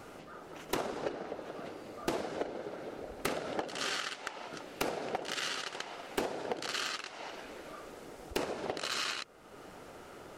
Raw audio of standard fireworks that leave a crackling sound.
An example of how you might credit is by putting this in the description/credits: